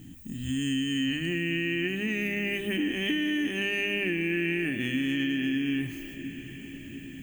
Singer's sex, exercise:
male, arpeggios